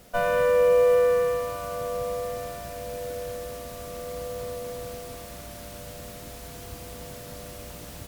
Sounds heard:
piano, keyboard (musical), musical instrument, music